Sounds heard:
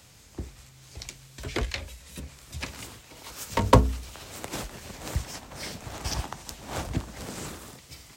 footsteps, wardrobe drawer open close